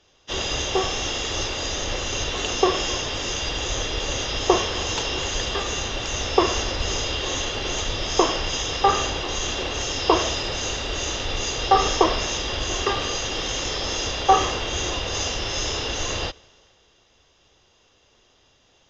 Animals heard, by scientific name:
Boana faber